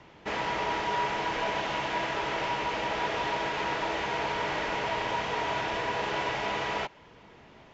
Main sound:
fan